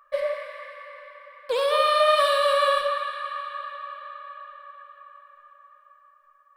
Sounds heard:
singing, human voice